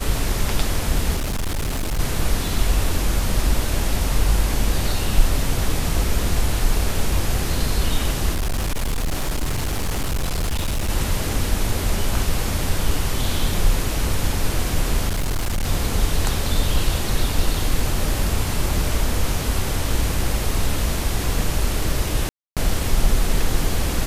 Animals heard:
Ovenbird, Red-eyed Vireo